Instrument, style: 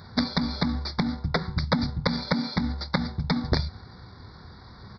drum kit, neworleans